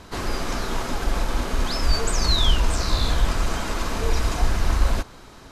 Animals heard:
Rufous-collared Sparrow